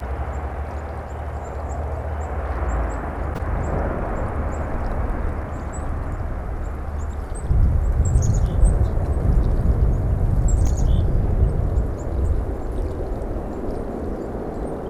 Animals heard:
Black-capped Chickadee